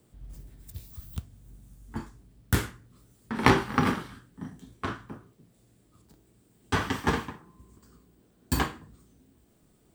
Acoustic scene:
kitchen